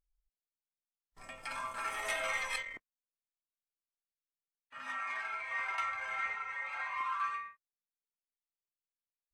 This is the sound of a metal pipe sliding or being dragged across a metal stair railing. There was a noise gate used and also the sound was added an eq to get the sound more clear, I hoped it did. There are some variations like length and speed between the different sounds.